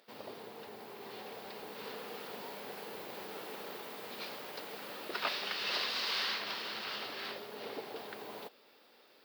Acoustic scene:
car